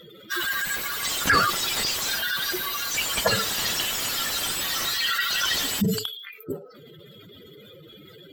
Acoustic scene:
restroom